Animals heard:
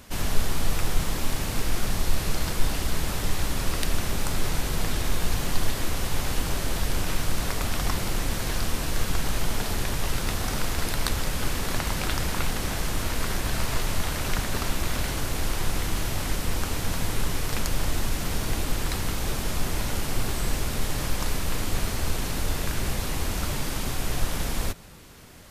Golden-crowned Kinglet